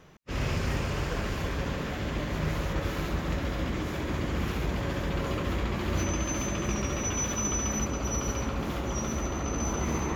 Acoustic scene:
street